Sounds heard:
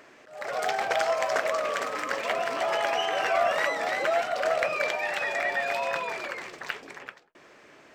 applause, crowd, cheering, human group actions